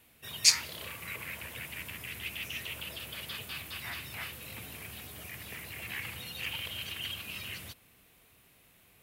single bird cry. Shure WL183, Fel preamp, PCM M10 recorder. Recorded at the Donana marshes, S Spain
screeching, summer, nature, bird, field-recording, marshes, south-spain, donana